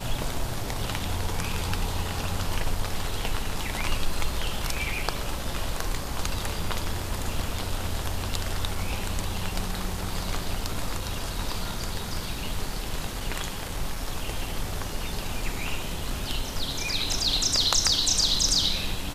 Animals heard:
Ovenbird, Scarlet Tanager